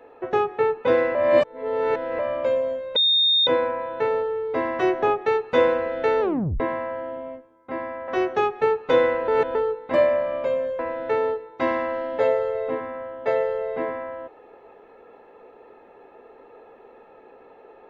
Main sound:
piano